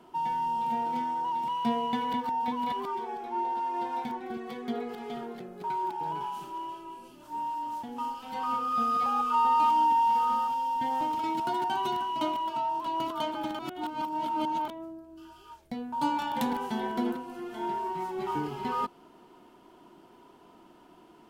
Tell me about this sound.
oud and ney sound
ney, trke, loop, arab, sound, song, oud, sample, oriental